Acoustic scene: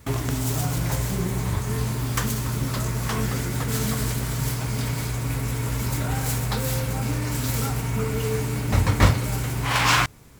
cafe